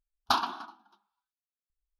hit box 01
Sound effect for hitting a box with a sword, creating by bumping a plastic bin with the fist and some editing. This is one of two alternating sounds. This sound was recorded with a Sony PCM M-10 and edited for the Global Game Jam 2015.
computer-game, sfx, arcade, video-game, game, effect, box, action, hit